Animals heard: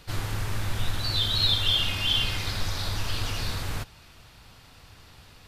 Ovenbird, Red-eyed Vireo, Veery